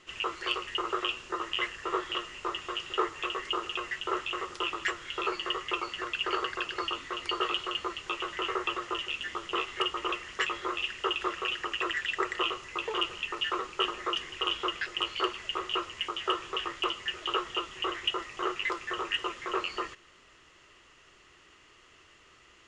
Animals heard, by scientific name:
Boana bischoffi, Boana faber, Dendropsophus minutus, Sphaenorhynchus surdus